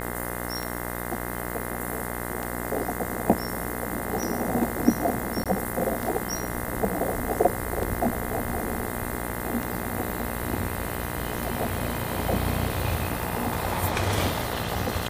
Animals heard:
Cinnamon-chested Bee-eater